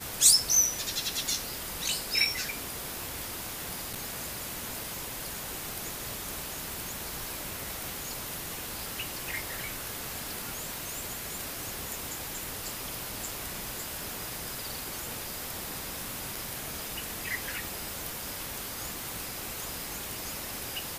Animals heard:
African Gray Flycatcher, Common Bulbul, Red-cheeked Cordonbleu